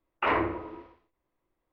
Deep metallic clunk sound
clank, clang, metallic, tink, metal, bang